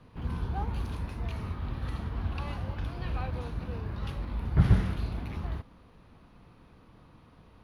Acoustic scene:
park